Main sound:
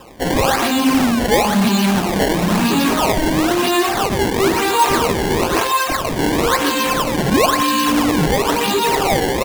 guitar